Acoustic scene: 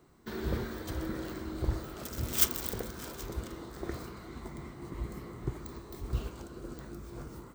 residential area